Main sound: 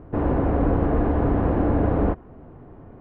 fan